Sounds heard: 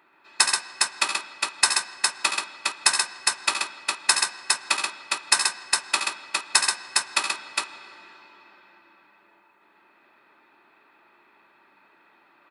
tick-tock, clock, mechanisms